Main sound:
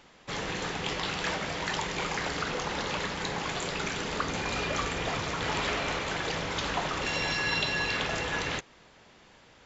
pump